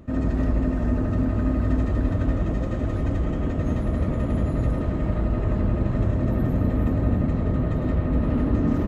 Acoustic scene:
bus